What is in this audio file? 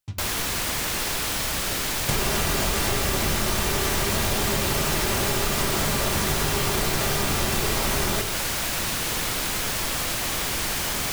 Dirty Tony's Tom 16'' 062
This is the Dirty Tony's Tom 16''. He recorded it at Johnny's studio, the only studio with a hole in the wall! It has been recorded with four mics, and this is the mix of all!
16, dirty, drum, drumset, kit, pack, punk, raw, real, realistic, set, tom, tonys